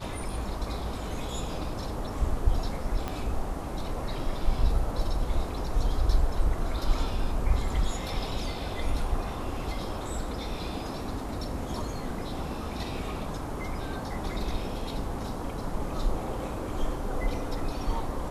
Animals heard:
Canada Goose, Common Grackle, Red-winged Blackbird